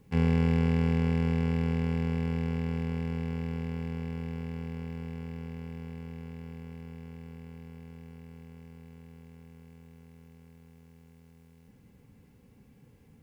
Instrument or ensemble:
clavisynth